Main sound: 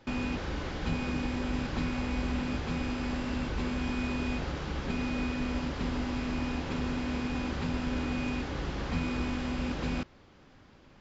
slide rail